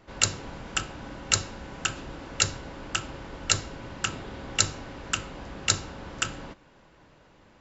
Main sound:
valve